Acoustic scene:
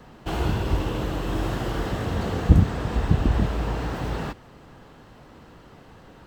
street